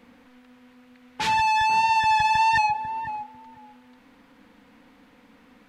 Dark robotic sample 020
Sample taken from Volca FM->Guitar Amp.
artificial, dark, fm, robotic, sample, volca